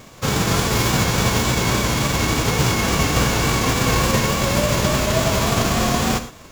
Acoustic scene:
subway